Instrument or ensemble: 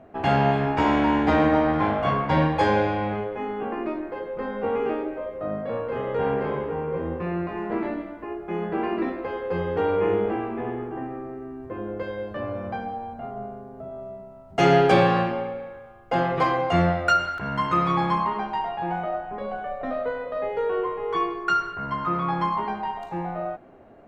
solo piano